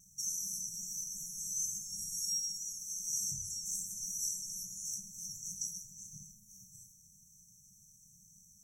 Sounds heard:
crowd, human group actions